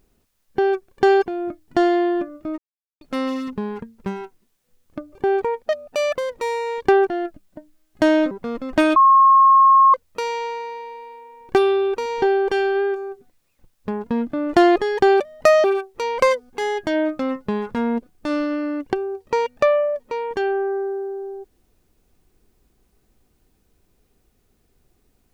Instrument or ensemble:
acoustic guitar